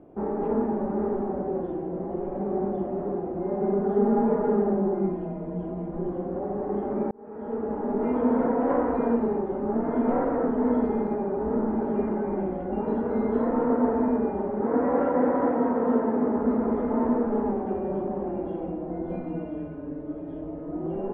Haunting Arizona Wind 2021
A haunting wind in southern Arizona with windchimes. Recorded at an alpaca farm.
haunting, wind, wind-chimes, field-recording, desert